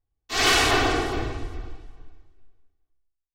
air suddenly decompressing on a spaceship
sci-fi, space-station, scifi, airlock, decompression, spaceship, pressure